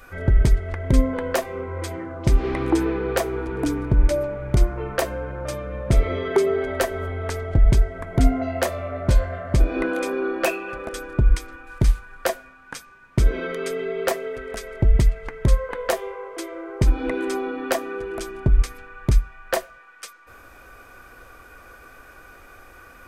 chill background music for something.